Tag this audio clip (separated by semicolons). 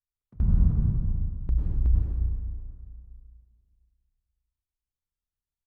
hits; hit; impact